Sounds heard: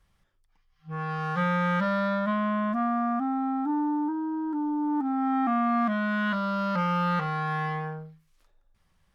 wind instrument and woodwind instrument, musical instrument, music